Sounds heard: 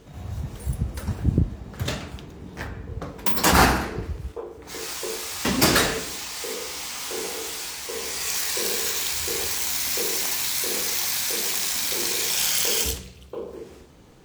door open close, running water